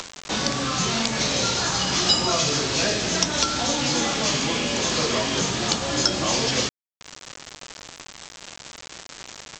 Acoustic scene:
cafe